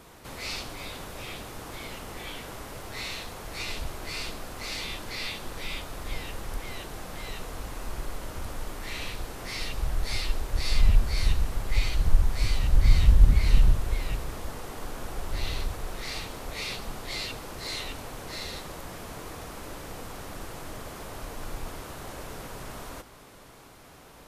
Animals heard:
Steller's Jay